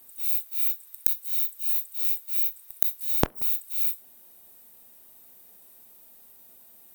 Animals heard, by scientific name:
Uromenus brevicollis